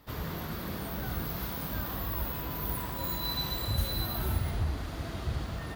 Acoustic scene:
street